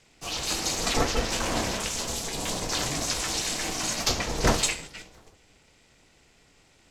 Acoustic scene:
kitchen